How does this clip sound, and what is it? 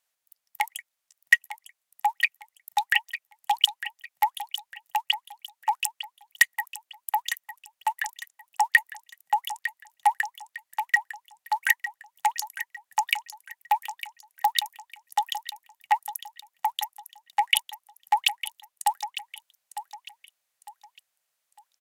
Drips rapid
Drops of water falling at a somewhat rapid rate into a 2-cup glass measuring container with some water accumulated in it. Some background noise remains but has been reduce to a low level -- just add your own filtering and ambience or reverb. Seamless loop.
drip, dripping, drop, faucet, kitchen, loop, plop, splash, water